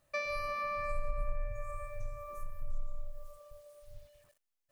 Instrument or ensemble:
harpsichord